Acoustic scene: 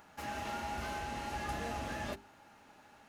subway